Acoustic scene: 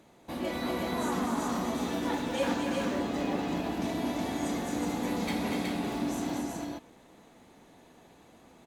cafe